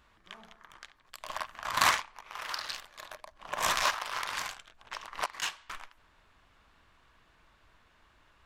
Forbes Project 1 1#13
Found a jar of vitamin and shook it in random ways.
MTC500-M002-s13Vitamin, a, rat, shakerrattlepop